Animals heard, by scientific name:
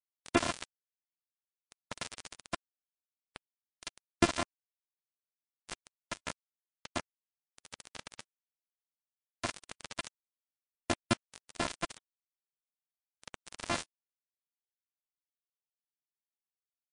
Leptodactylus podicipinus, Physalaemus cuvieri, Pithecopus azureus